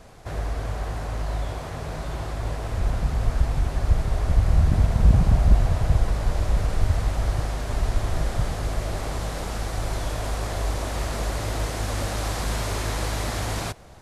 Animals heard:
Red-winged Blackbird